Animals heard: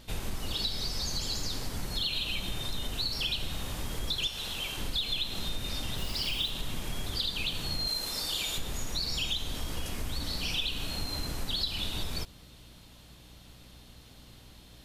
Black-capped Chickadee, Blackburnian Warbler, Chestnut-sided Warbler, Red-eyed Vireo